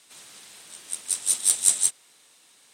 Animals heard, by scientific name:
Chorthippus dorsatus